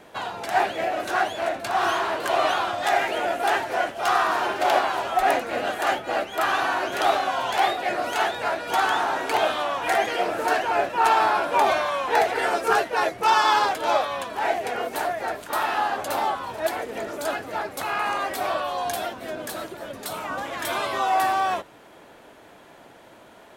Protests in Chile 2019 Protesters singing "Piñera asesino igual que Pinochet" in Plaza de la dignidad. December 13, 2019.